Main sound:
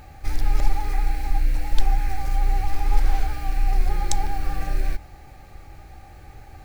mosquito